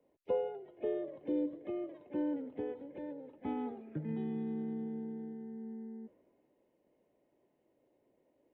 short guitar transitions descending
Recorded with Epiphone sheraton II pro into a Mixpre 6 via DI box, cleaned up and effects added.
descending, electric, guitar, riff